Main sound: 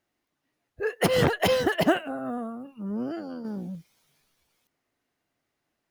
throat clearing